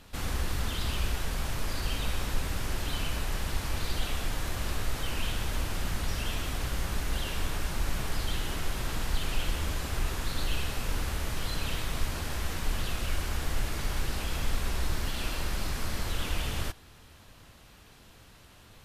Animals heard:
Red-eyed Vireo